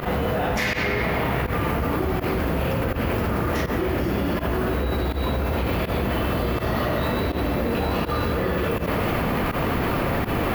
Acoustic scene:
subway station